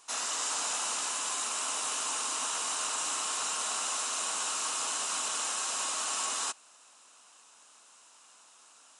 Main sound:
vacuum cleaner